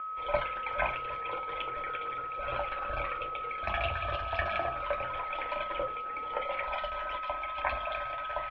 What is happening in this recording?
water gurgling in the bath overflow hole full circle
Water gurgling bath overflow hole. At first time water level is over overflow hole, then gurgling appear and when water level down - gurgling disappear.
gurgling, overflow-hole